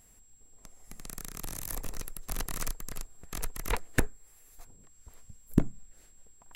Clicking noise produced by running a metal tool across the ridges of a plastic fastener. Recorded using a Roland Edirol at the studio in CCRMA at Stanford University.